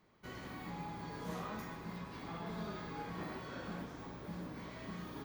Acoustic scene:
cafe